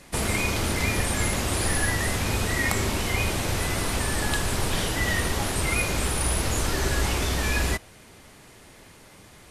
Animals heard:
Yellow-backed Oriole